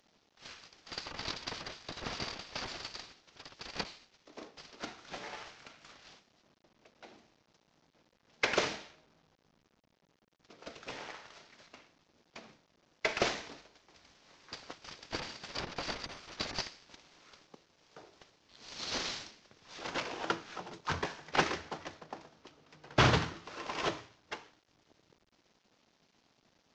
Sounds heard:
door open close, keychain, window open close